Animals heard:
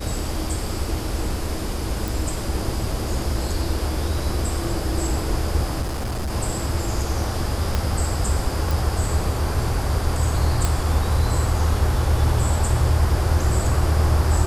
unidentified bird